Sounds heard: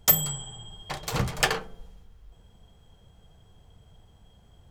microwave oven, domestic sounds and home sounds